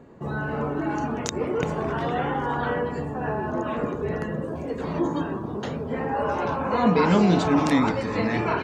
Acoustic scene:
cafe